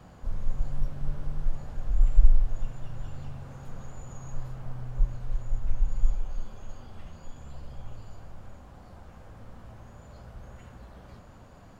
austin ambience01
Outdoor ambience in Austin, TX
atmosphere, ambient, ambience, background, field-recording, outdoor